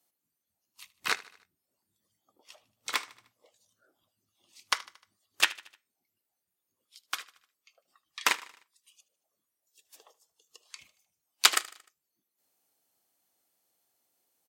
Electronics-Flashlight-Plastic-Handled
This is the sounds of a small flashlight being tossed about, jiggled around, and generally handled.